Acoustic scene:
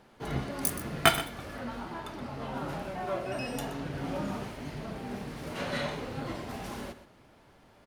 restaurant